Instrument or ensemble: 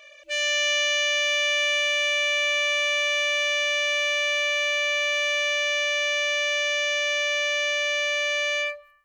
alto saxophone